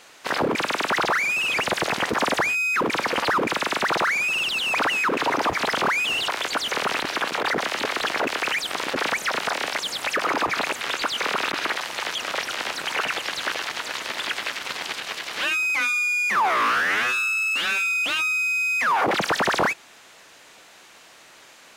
Sound is a Boss DD-20 delay feeding back on itself while the controls are manipulated.